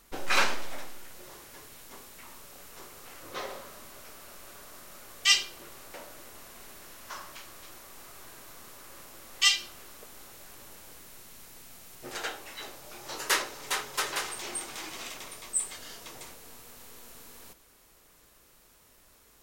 The sound of being inside of the elevator and getting off.
ding-noise, inside, up